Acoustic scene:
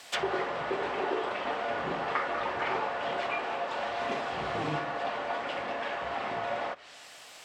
restroom